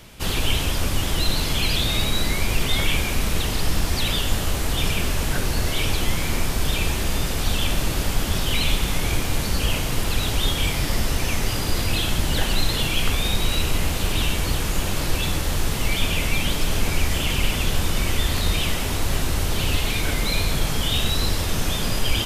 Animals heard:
Black-throated Green Warbler, Blue-headed Vireo, Eastern Wood pewee, Red-eyed Vireo, Tufted Titmouse